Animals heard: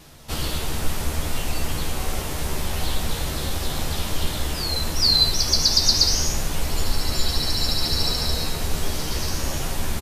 Black-throated Blue Warbler, Blackburnian Warbler, Ovenbird, Pine Warbler, Red-eyed Vireo